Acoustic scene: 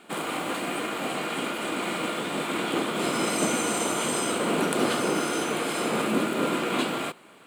subway